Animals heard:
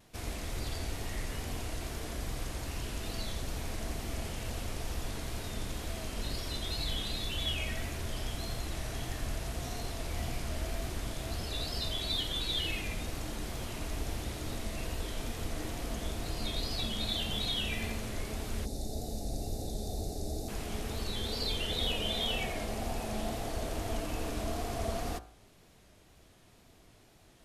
Veery